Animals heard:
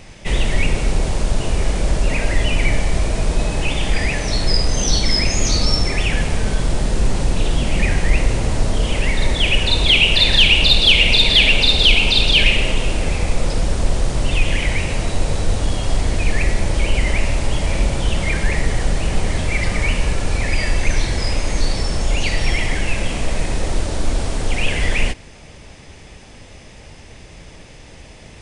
Black-throated Green Warbler, Blackburnian Warbler, Ovenbird, Red-eyed Vireo, Wood Thrush